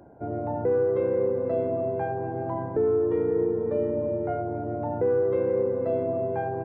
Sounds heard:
piano, keyboard (musical), musical instrument, music